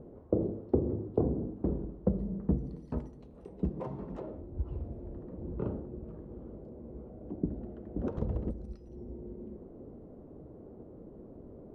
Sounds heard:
door open close, footsteps, keychain